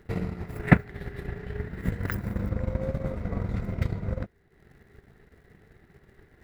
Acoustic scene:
bus